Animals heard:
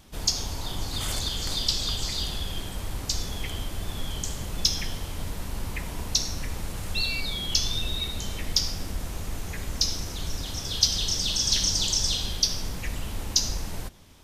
Blue Jay, Eastern Chipmunk, Eastern Wood pewee, Hermit Thrush, Ovenbird